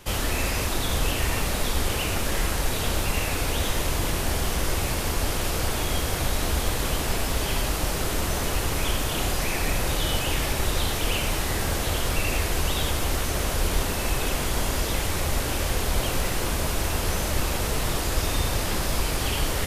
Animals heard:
American Robin, Orange-crowned Warbler